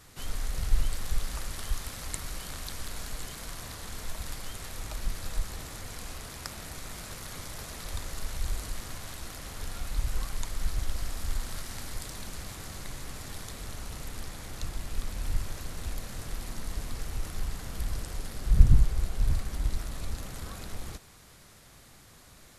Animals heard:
Canada Goose